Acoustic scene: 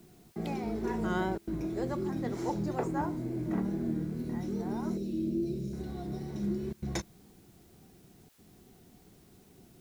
restaurant